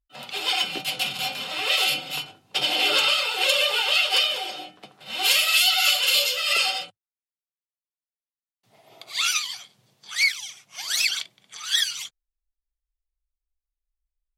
aerial ropeslide, slide, sliding, shrill, glide
aerial, slide